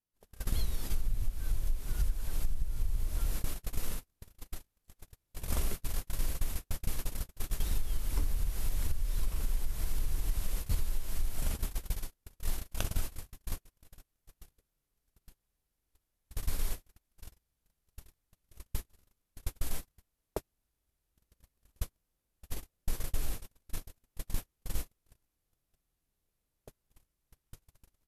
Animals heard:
Hawaii Amakihi